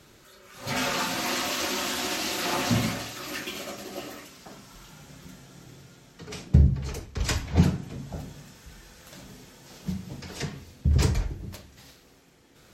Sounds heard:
door open close, toilet flushing